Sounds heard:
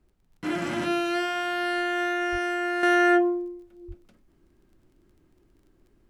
bowed string instrument, musical instrument, music